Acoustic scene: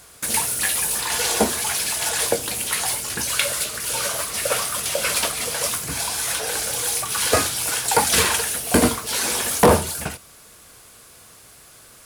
kitchen